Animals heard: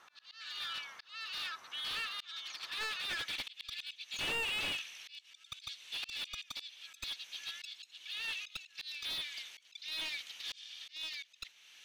Egyptian Goose, Hadada Ibis, Long-toed Lapwing